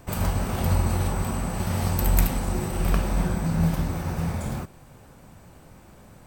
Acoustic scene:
elevator